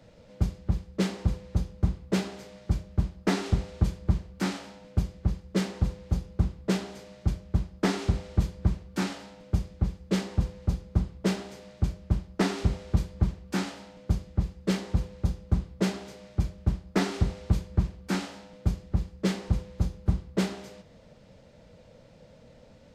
Simple drum loop I recorded with my H4N digital recorder.
drumloop, drums